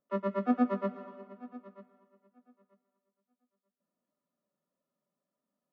Low Frequency trill G Sharp major 128 BPM (with tail)
This sound was created using the Nord Rack 2X and processed with third partie efefcts.
Electro, Music, Dance, Loop, EDM, 128-BPM, Sample, Electric, G-Sharp-Major